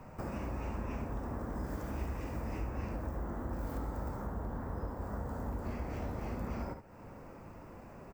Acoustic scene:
park